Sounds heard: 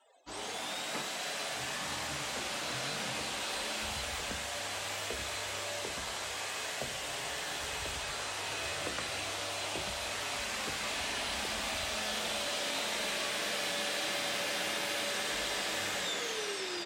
footsteps, vacuum cleaner